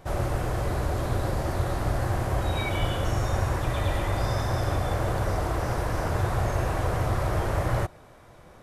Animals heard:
Wood Thrush